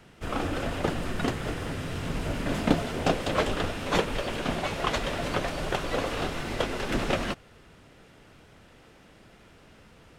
Recorded at the front of a steam train with an emphasis on the wheels. Recorded on my faithful little Zoom H4.